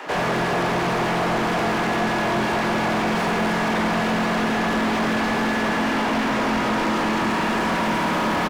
snow blower close follow and leave Montreal, Canada
blower, close, follow, leave, snow